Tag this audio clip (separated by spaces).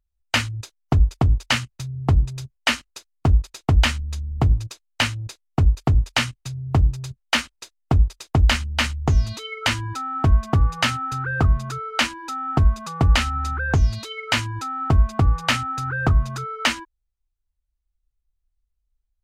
beat hip-hop